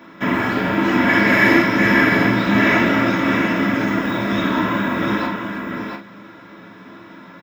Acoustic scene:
residential area